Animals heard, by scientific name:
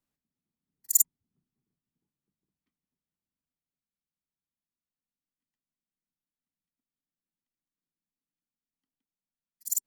Pholidoptera transsylvanica